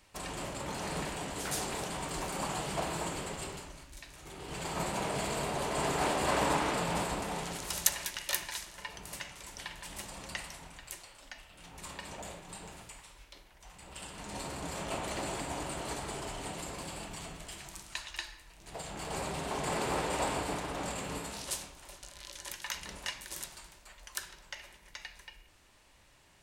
metal shop hoist chains thick rattle pull on track
chains, hoist, metal, pull, rattle, shop, thick, track